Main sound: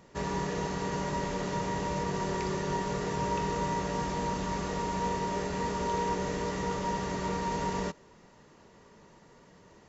pump